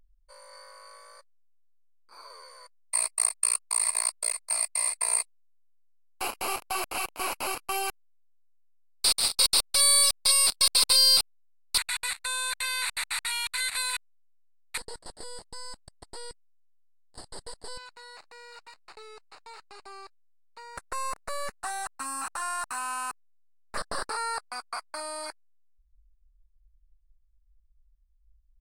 A typewriter sound vocoded by sounds of a construction area, played on a wacom tablet